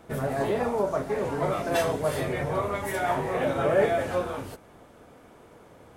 Recording made with Zoom H4 at the canteen in Barcelona, Spain.